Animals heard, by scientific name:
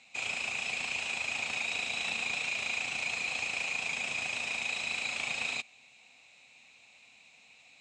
Mecopoda elongata